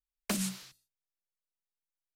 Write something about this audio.
Dubstep Snare 7
A fully synthesized snare made in FL Studio that has not been processed that much.